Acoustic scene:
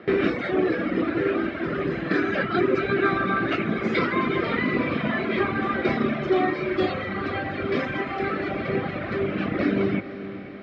street